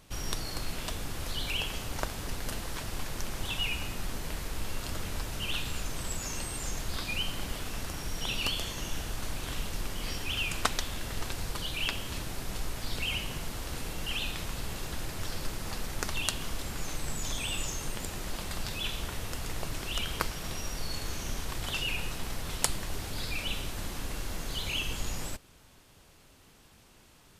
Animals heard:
Black-throated Green Warbler, Blackburnian Warbler, Red-eyed Vireo